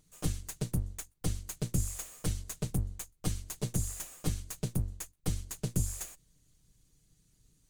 vdj italo beat
Italo Beat mixed by Troy on Virtual DJ
beat, drum